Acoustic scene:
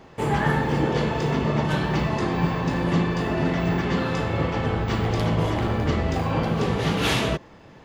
cafe